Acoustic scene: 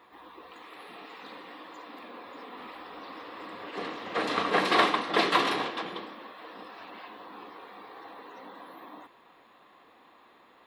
residential area